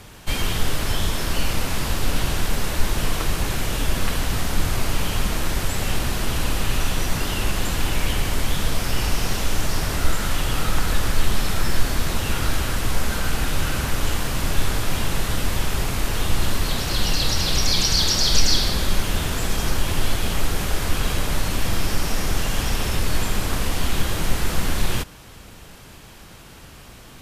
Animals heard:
American Crow, Black-capped Chickadee, Northern Parula, Ovenbird, Red-eyed Vireo